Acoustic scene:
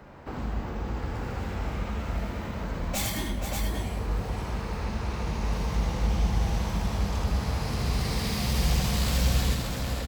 street